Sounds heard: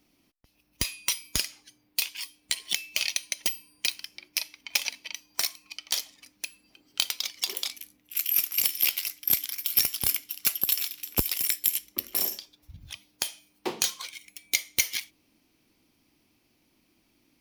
cutlery dishes, keychain